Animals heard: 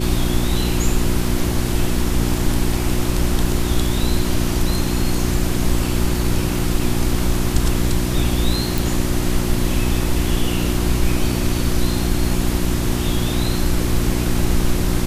Black-throated Green Warbler, Eastern Wood pewee, Scarlet Tanager